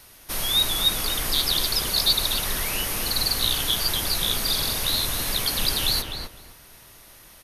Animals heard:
Eurasian Skylark